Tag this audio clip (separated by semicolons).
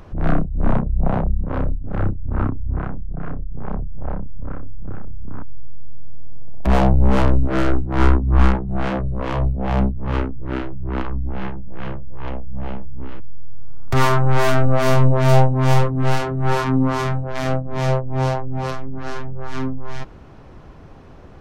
bass; synth; lazerbass